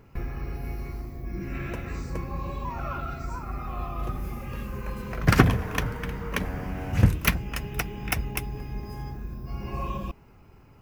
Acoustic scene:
car